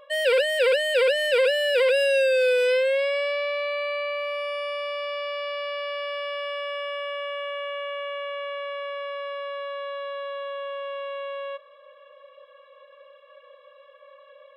Siren Runout
A mono recording of a siren that runs out of power. Recorded from a broken dynamo charging torch/radio/siren/strobe thing found in a skip. Yes, I am a skiprat and proud of it.
alarm, mono, siren